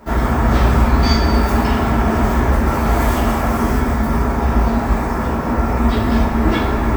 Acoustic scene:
residential area